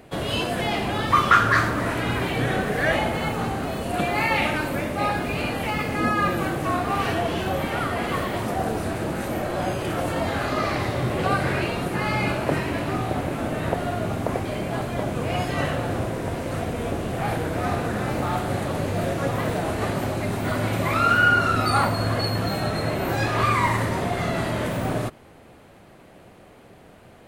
Ext, Old San Juan, Amb
Recorded 1/19/07 in Old San Juan, Puerto Rico.
exterior, san-juan, plaza-de-armas